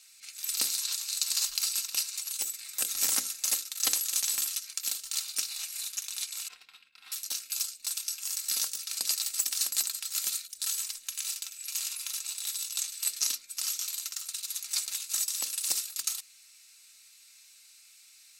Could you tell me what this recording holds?
coindrop-sample
4 layers of coins being dropped into palms, blended and panned forming a continuous clinking sound. Always fun to see what people get up to though, so post a link here with your work if you want to :)
coins, metal, gold, cash, jackpot, coin, clinking